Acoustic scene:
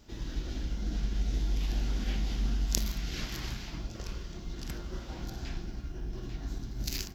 elevator